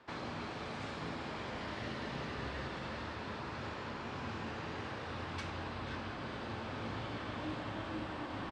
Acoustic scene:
residential area